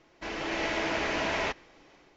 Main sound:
fan